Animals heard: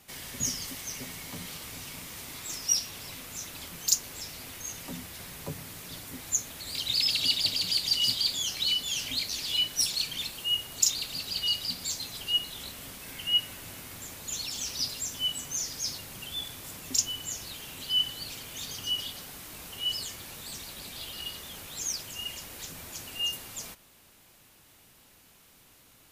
Red-faced Crombec, Speckled Mousebird, Superb Starling, White-browed Robin-Chat